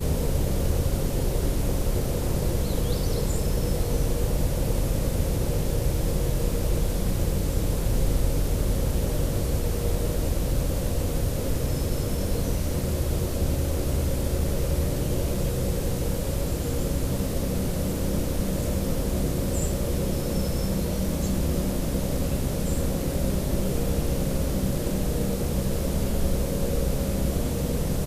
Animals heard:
Black-throated Green Warbler, Golden-crowned Kinglet, Magnolia Warbler, White-throated Sparrow